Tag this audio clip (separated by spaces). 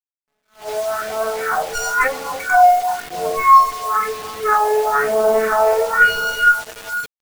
Crank Crank-handle Creak Field-Recording Finland Finnish-Broadcasting-Company Kampi Kierrekampi Metal Metalli Narina Narista Soundfx Squeak Suomi Tehosteet Turn Vinkua Vinkuminen Yle Yleisradio